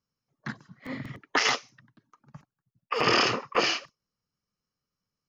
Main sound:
sneeze